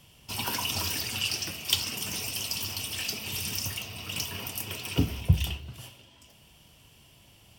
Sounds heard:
running water